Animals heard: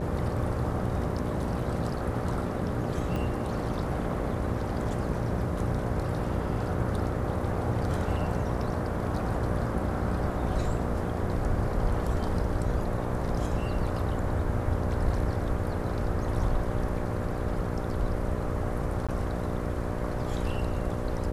American Goldfinch, Common Grackle